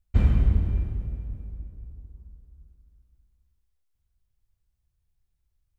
Metal thunder impact 2(5lrs,mltprcssg)
The sound of a cinematic fat hit with a metal top. The sound consists of a set of recordings of hits against a metal oil heater, two synthesized hits, and several metal hits that I got from recordings of the clicking of a folding sofa mechanism. All layers have been pitch-changed. In layers with a metal top, the acoustics of a large hangar are added by a convolution reverb. There is also a lot of EQ, compression, exciter, limiting. Enjoy it. If it does not bother you, share links to your work where this sound was used.
cinematic, film, swish-hit, drum, filmscore, swoosh, whoosh, boomer, trailer, metal, kick, boom, sound, low, motion, fx, riser, bass, hit, sfx, stinger, transition, movie, effect, score, impact